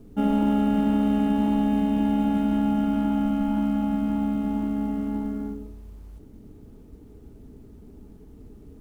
Harmonium Drone1
Medium tone drone from my Paul company (India) harmonium. Recorded with Zoom H4N via onboard mics, 3 feet in front of harmonium on same (floor) level. Edited with Audacity 2.06. Recorded on 2-11-15 at 2:35 pm, Mountain Time.
ambient, drone